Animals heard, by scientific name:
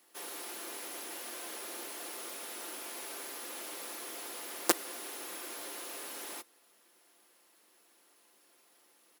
Poecilimon zwicki